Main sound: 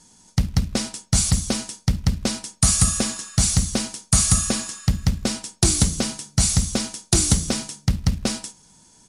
drums